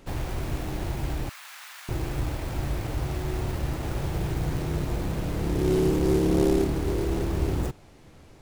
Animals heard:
Black-capped Chickadee